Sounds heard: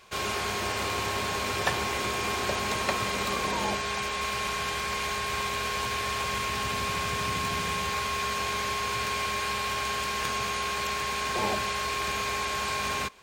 coffee machine, keyboard typing, vacuum cleaner